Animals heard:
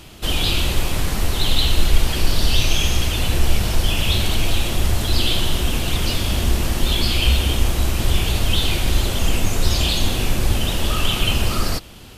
American Crow, Black-and-white Warbler, Black-throated Blue Warbler, Red-eyed Vireo